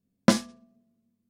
Unprocessed snare drum sample (3 of 4) which was created during the last recordings with my band. Recorded with a dynamic microphone. I would describe the sound as a "rock snare which wants to be a funk snare".